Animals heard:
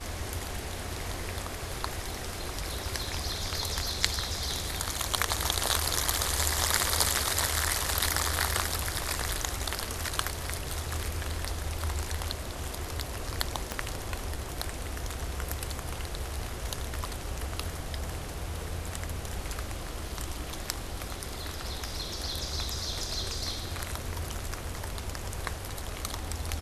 Common Yellowthroat, Ovenbird